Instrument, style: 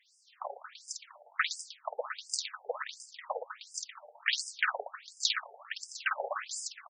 drum kit, rock